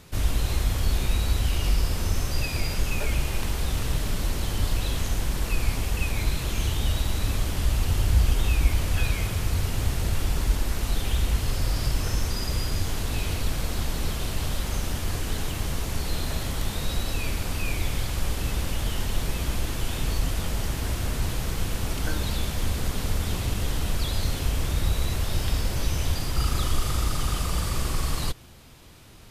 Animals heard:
Black-throated Green Warbler, Blue-headed Vireo, Eastern Wood pewee, Red Squirrel, Rose-breasted Grosbeak, Tufted Titmouse